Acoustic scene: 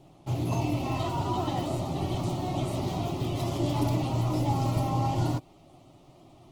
crowded indoor